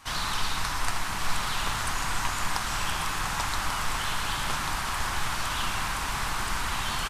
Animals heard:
Blackburnian Warbler, Ovenbird, Red-eyed Vireo